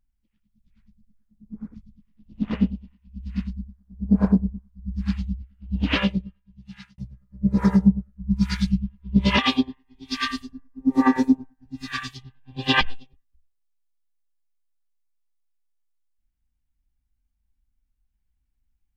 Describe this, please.
A trance Fx.
Dance, Fx, Processed, Trance, Psytrance